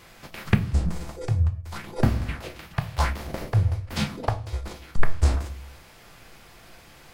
80 bpm ATTACK LOOP 2f mastered 16 bit
This is a drumloop at 80 BPM which was created using Cubase SX and the Waldorf Attack VST drumsynth.
I used the acoustic kit preset and modified some of the sounds.
Afterwards I added some compression on some sounds and mangled the
whole loop using the spectumworx plugin. This gave this loop an experimental sound where two different (the most prominent of them being 80 BPM) tempos are mangled together with a resulting lofi sound.
80bpm, disturbed, drumloop, experimental, lofi, spectralised